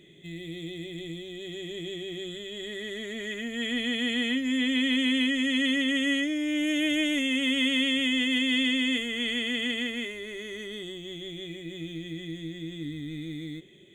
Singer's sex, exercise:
male, scales